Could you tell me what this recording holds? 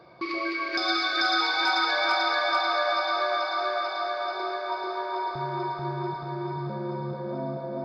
part of dark fancy texture #2
texture, ambience